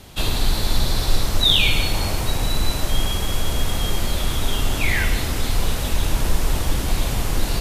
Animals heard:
Mourning Warbler, Pine Warbler, Veery, White-throated Sparrow